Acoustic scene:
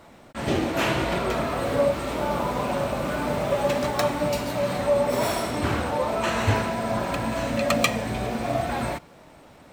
restaurant